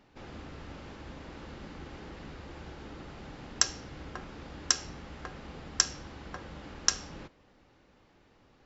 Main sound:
valve